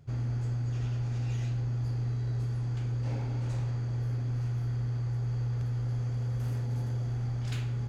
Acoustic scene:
elevator